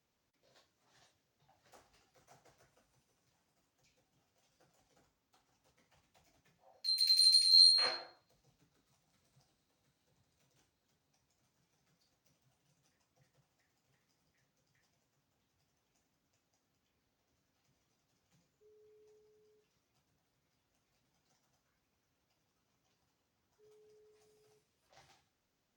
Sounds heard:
bell ringing, keyboard typing, phone ringing